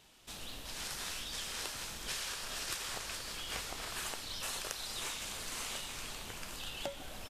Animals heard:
Mourning Warbler, Red-eyed Vireo